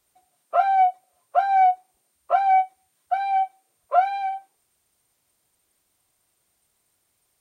Different examples of a samba batucada instrument, making typical sqeaking sounds. Marantz PMD 671, OKM binaural or Vivanco EM35.
samba, rhythm, drum, groove, pattern, percussion, brazil